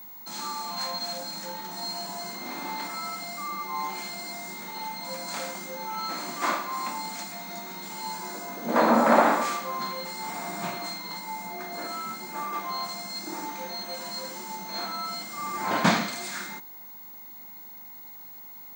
hospital prenatal room beeps and constant tone and nurse activity2 Gaza 2016
medical, room, hospital, care, babies, intensive, prenatal